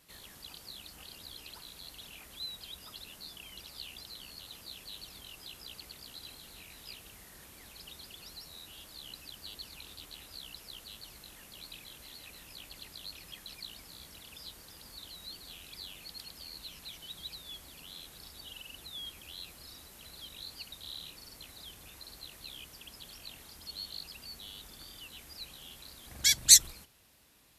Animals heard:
Erckel's Francolin, Eurasian Skylark, Hawaii Amakihi